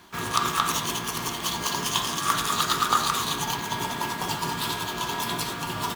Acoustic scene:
restroom